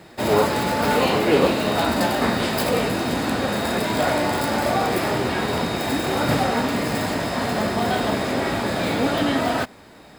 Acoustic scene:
crowded indoor